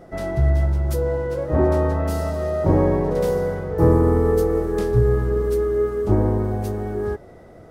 Jazz Background Music Loop
Track: 47
Title: Standby
Genre: Jazz
I've been listening to hotel music and got inspired to compose this Jazz genre. I'm using FL Studio with some free samples & VST. I know Jazz is colorful beings, I'm sorry for chords repetition because it's hard to make it natural and I don't have a keyboard controller either.
ambient, bass, drum, electric-piano, loop